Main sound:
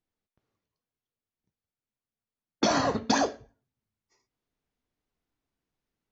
cough